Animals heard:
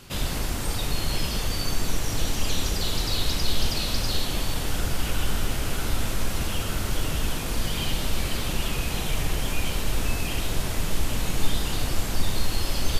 American Crow, Ovenbird, Red-eyed Vireo, Winter Wren